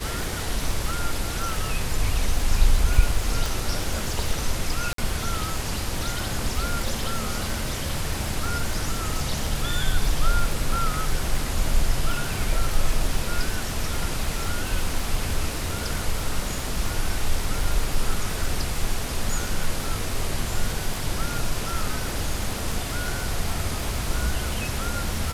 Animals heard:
Laughing Falcon